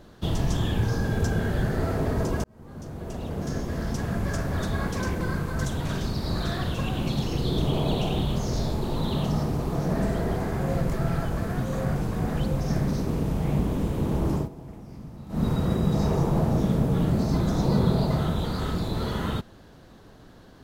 birds chirping and chickens and roosters cackling and crowing and an airplane passing overhead. recorded in pacifica california.